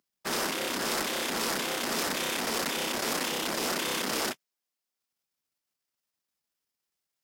110 BPM, C Notes, Middle C, with a 1/4 wobble, half as Sine, half as Sawtooth descending, with random sounds and filters. Compressed a bit to give ti the full sound. Useful for games or music.
1-shot, bass, digital, dubstep, electronic, Industrial, LFO, notes, porn-core, processed, synth, synthesizer, synthetic, techno, wah, wobble